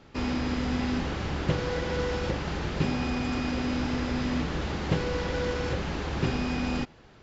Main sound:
slide rail